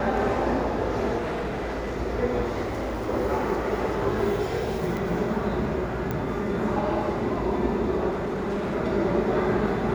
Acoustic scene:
restaurant